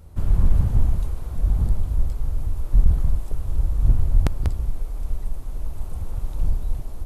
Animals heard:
Hawaii Amakihi